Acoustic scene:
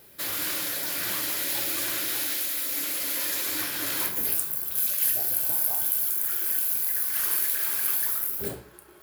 restroom